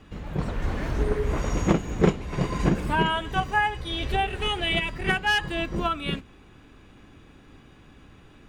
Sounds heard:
train, rail transport, vehicle